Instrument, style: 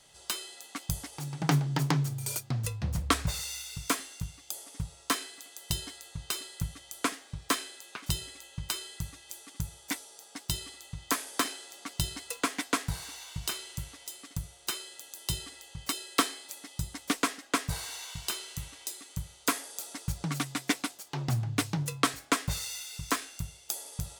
drum kit, funk